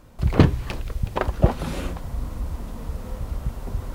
window open double glazed outside noise 001
A double glazed window being opened, plus a small amount of noise from outside.
glazed, window